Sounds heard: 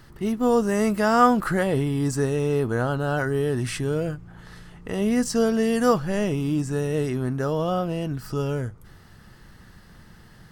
singing, human voice